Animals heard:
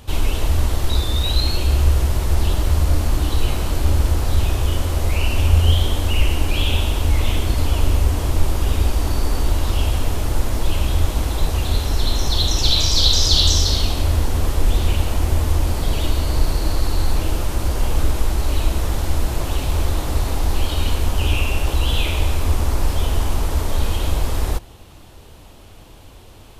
Black-throated Green Warbler, Eastern Wood pewee, Ovenbird, Pine Warbler, Red-eyed Vireo, Scarlet Tanager